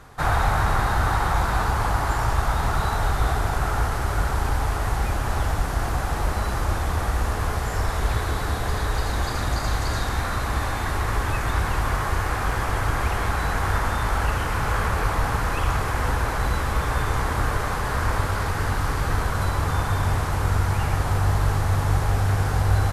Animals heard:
American Robin, Black-capped Chickadee, Ovenbird